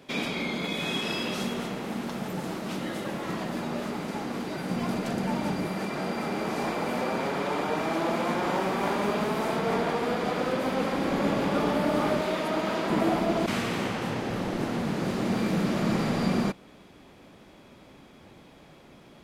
ambience, metro, station, city, Moscow
Moscow metro station ambience.
Recorded via Tascam DR-100MkII.